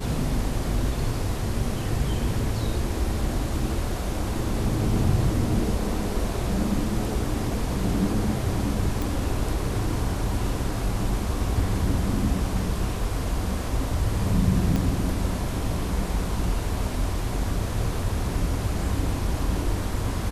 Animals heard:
Gray Catbird